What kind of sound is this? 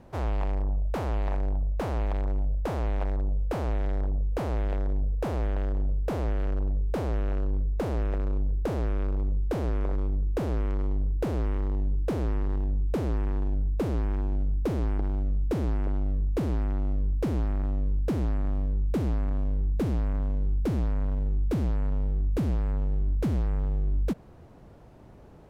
A set of 64 distorted kicks with gradually lowered equalizer frequency. Even harder distorted than the previous set. The kick is only generated with SonicCharge MicroTonic. Good for oldskool hardstyle, nustyle hardstyle, jumpstyle and hardcore.
dark, distortion, eq, gabber, hard, hardcore, hardstyle, jumpstyle, kicks, nustyle, phatt